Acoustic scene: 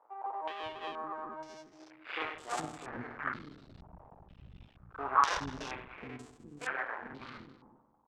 elevator